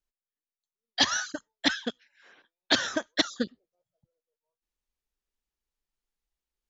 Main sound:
cough